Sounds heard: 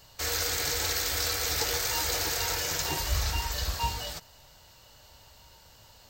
bell ringing, running water